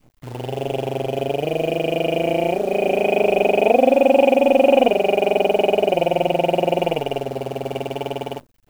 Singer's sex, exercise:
male, arpeggios